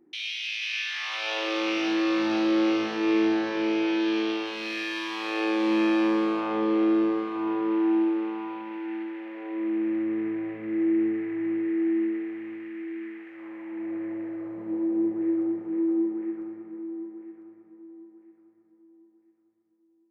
feedback ef 16
A sample I made using my Fender Strat heavily processed using reverb, phase, and filter. A nice sound I think - could have lots of uses, perhaps as an intro or a fill.
electro, feedback, guitar, music, noise, processed, rock